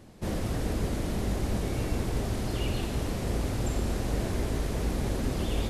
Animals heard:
Red-eyed Vireo, unidentified bird